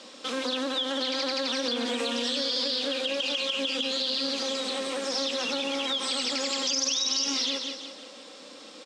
20160325 03.bees.PRIMO
Close up of bees buzzing (one honeybee and one anthophorid bee), birds singing in background. Recorded near Bernabe country house (Cordoba, S Spain) using Primo EM172 capsules into FEL Microphone Amplifier BMA2, PCM-M10 recorder
bees, buzz, field-recording, honeybees, insects, south-Spain, spring